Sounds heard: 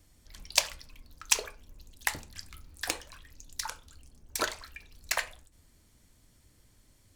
splash and splatter, liquid